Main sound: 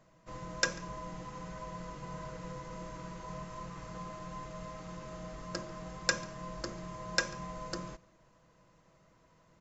valve